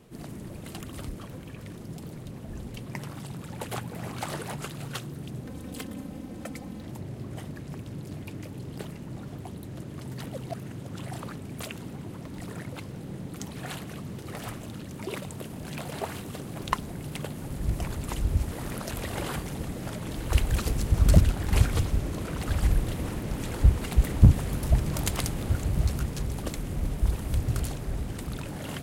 Wind can sometimes play havoc with recording --- BUT, with some luck you can get good wind recordings. Here is a recording of lake waves lapping at the short of a small lake in southern Illinois. This particular day, the winds were blowing steady out of the south at 25 miles an hour, with gusts even higher.
Recording made with my trusted Zoom H4N recorder, using its built-in microphones. Of course a foam wind-screen made this recording listenable. Without the foam wind-screen the recording would simply have been an obnoxious, unintelligable roar!
Also, since the waves were so loud to begin with, I did not have to crank the recording gain real high -- I had the gain only on 65 for this recording.